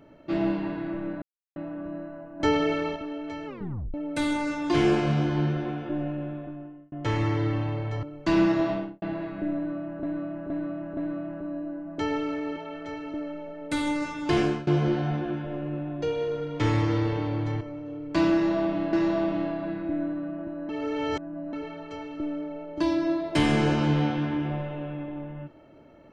Sadnes piano loop.
edited in Ableton live,Kontakt synth.